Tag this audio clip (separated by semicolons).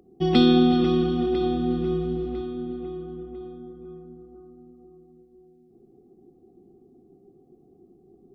ambient; chord; guitar